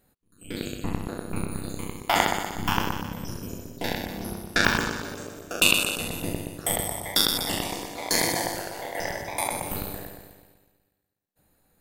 Granulated and comb filtered metallic hit
comb, grain, metal, resonant